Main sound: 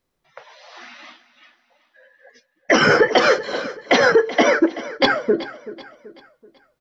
cough